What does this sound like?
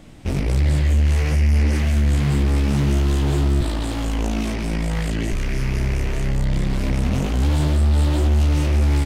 That reese is very distorted on low harmonics. I put some phaser too, because with phaser, sounds less raw.